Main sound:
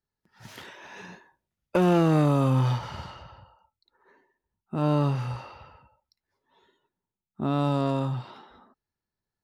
sigh